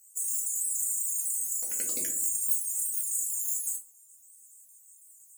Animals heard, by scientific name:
Pholidoptera griseoaptera